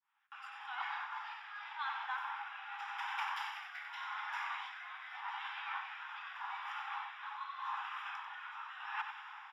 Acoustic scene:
restaurant